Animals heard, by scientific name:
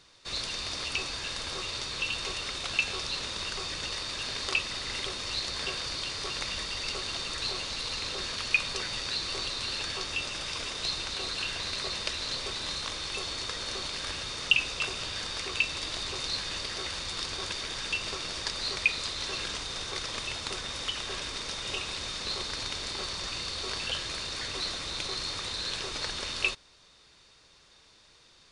Boana faber, Sphaenorhynchus surdus